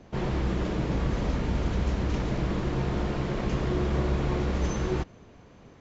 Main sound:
fan